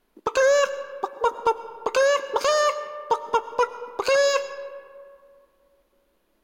chicken clucking
Cartoonish chicken sounds.